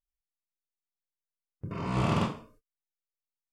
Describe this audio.
crackle of a wooden floor. recorded with zoom h4n
wood, foley, floor, crackle